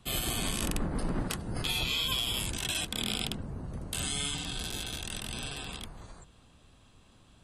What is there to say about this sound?
thuja squeaking in wind
thujas squeaking in the wind and rubbing against a wooden fence not-processed. recorded with a simple Olympus recorder
tree, thuja, squeak, wind